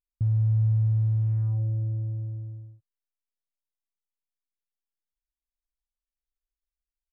Bass Sin Swing Umbrella end - one shot
Made with FruityLoops. Low frequency, not suitable for cheap speakers.